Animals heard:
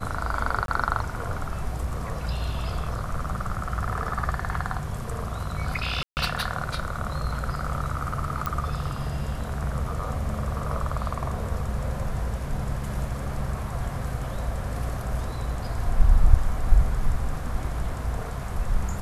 Eastern Phoebe, Red-winged Blackbird